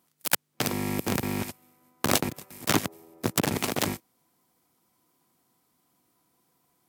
bad contact 1
this is the sound of a fake contact in electrical chain
CLICK, ELECTRICITY, CONTACT